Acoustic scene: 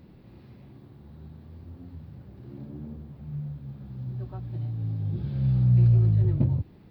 car